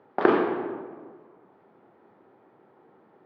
Kirkstall Room One Stomp
crackle, phonograph, record, surface-noise